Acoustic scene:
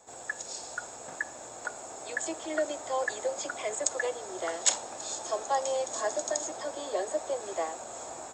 car